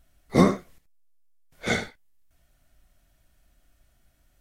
monster surprised
A monster notices something, but then decides it is nothing.
monster, grunt, surprised, gruff